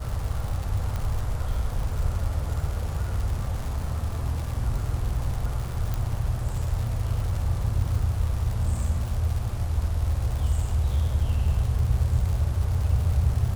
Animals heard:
Cedar Waxwing, Scarlet Tanager